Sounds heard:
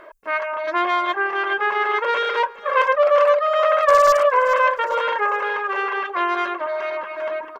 trumpet, brass instrument, musical instrument, music